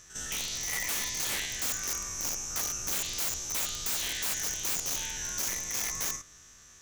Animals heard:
Black-faced Antthrush, Bright-rumped Attila, Screaming Piha